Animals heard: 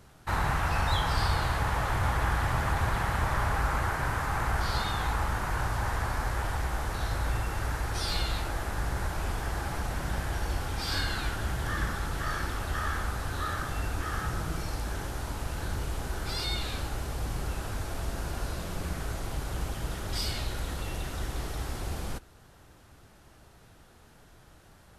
American Crow, Gray Catbird